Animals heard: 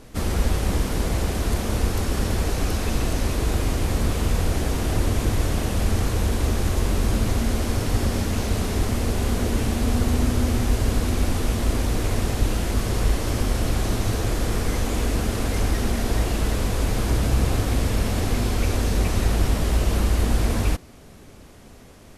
Great Crested Flycatcher